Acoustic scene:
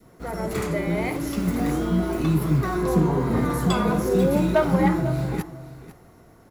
restaurant